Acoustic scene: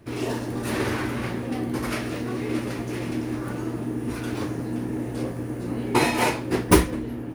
cafe